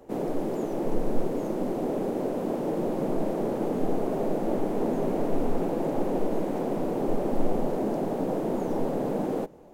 Pink Lakes Wind Atmos #2
The atmos of a small she oak forest at the edge of Pink Lakes Salt Lakes in Victoria Australia. I love the sound these trees make and "tune into them" whenever they are around.
Still looking for the perfect wind recording!
Recorded with a MS set up using a Sennheiser 416 paired with Sennheiser Mkh-30 into a Zoom H4n. I then synced this up with another recording from a different position using a Zoom 4n.
trees, birds, ambient, field-recording, desert, ambience, atmos, gusts, wind, white-noise, ambiance, nature, atmosphere, windy, Australia